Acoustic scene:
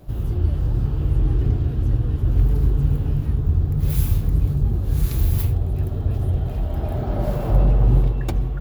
car